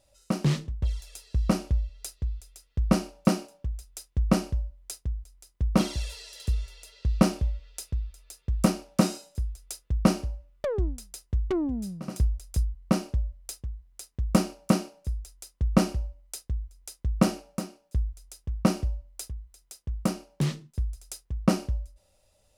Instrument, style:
drum kit, neworleans